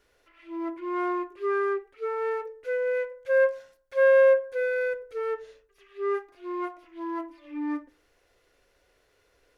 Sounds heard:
wind instrument and woodwind instrument, musical instrument, music